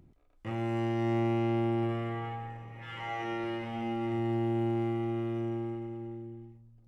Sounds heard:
bowed string instrument, musical instrument, music